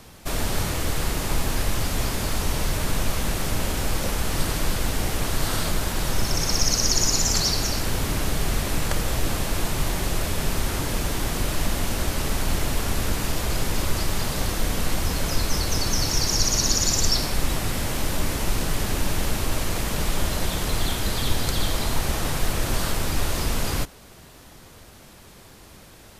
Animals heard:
Nashville Warbler, Northern Parula, Ovenbird